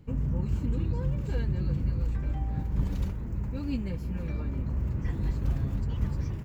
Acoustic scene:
car